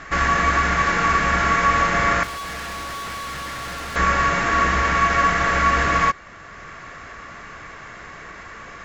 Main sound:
fan